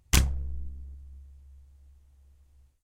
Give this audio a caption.
Close up sound of a very light bow
20, bow, pound